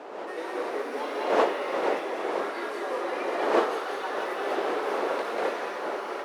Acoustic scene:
crowded indoor